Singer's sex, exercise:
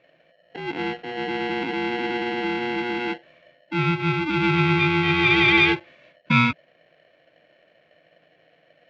male, long tones